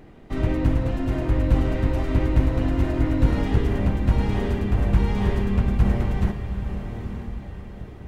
Eruption (Cinematic Music)
Made 100% on LMMS Studio.
Instruments:
Drums
Strings
Pad
Synth